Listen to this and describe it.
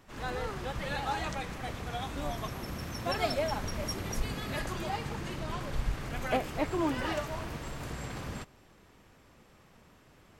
street-people-noise 1
This is a recording of the sound of the ambience of a street. You can hear people talking.